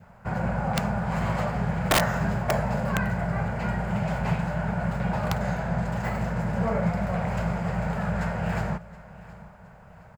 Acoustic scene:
cafe